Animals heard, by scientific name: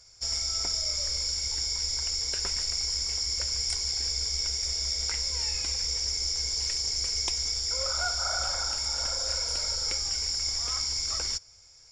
Physalaemus marmoratus